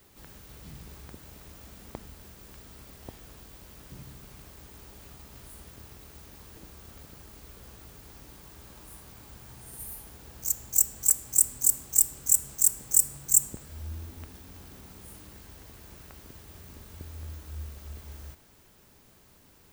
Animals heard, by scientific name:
Pholidoptera aptera